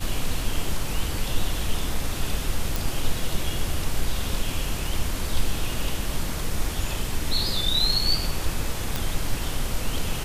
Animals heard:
Eastern Wood pewee, Red-eyed Vireo